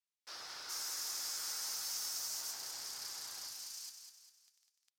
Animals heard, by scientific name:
Dimissalna dimissa